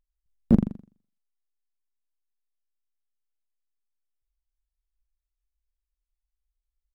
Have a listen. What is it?
Tonic Low Frequency Short Sound FX
This is a short low frequency sound effect sample. It was created using the electronic VST instrument Micro Tonic from Sonic Charge. Ideal for constructing electronic drumloops...
drum, electronic